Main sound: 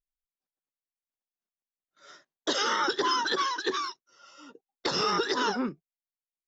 cough